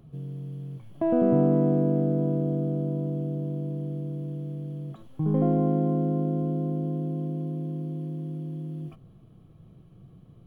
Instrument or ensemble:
electric guitar